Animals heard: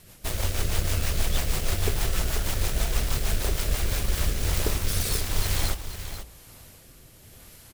Hawaii Amakihi